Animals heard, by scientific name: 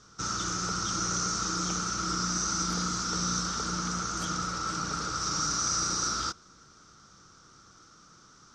Magicicada septendecula